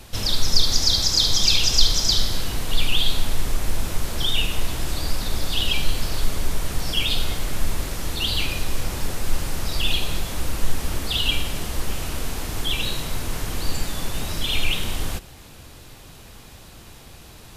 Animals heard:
Eastern Wood pewee, Ovenbird, Red-eyed Vireo